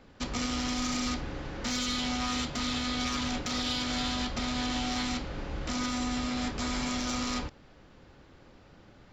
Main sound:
slide rail